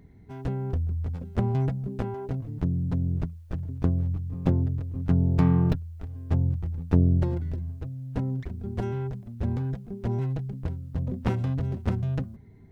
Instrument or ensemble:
acoustic guitar